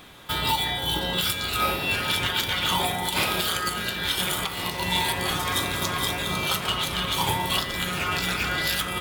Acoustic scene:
restroom